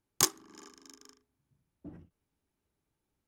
Recorded knifes blades sound.